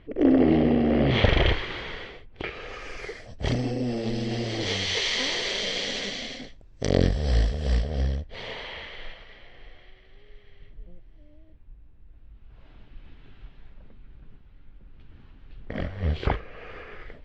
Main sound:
snoring